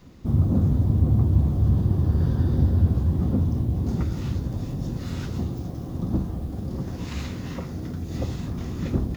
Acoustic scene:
car